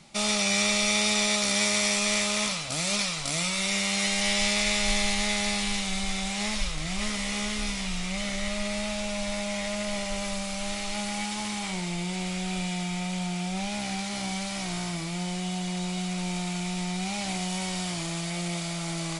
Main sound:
chainsaw